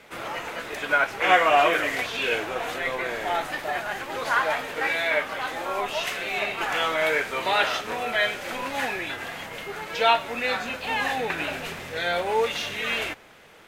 Campo de Fiori, Rome. Peoples are byuing vegetables, fruits, etc. Vendors present their products.